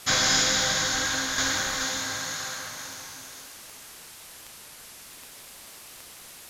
Hit/stab soundeffect for theatre and film. Made using Cubase Pro.
fx, punch, stab